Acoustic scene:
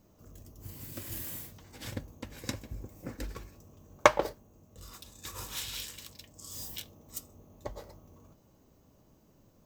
kitchen